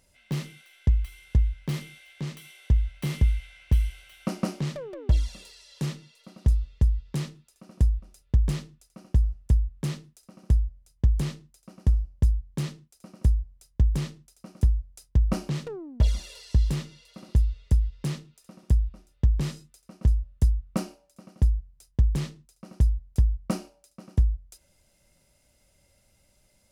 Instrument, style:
drum kit, rock